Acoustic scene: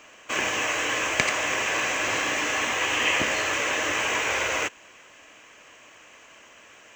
subway